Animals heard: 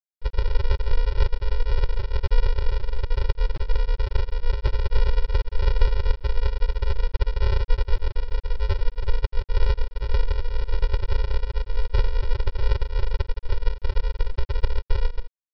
Hermit Thrush